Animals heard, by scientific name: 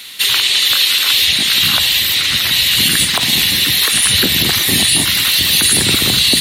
Aleeta curvicosta